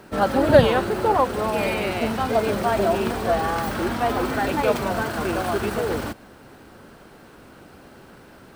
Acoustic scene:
residential area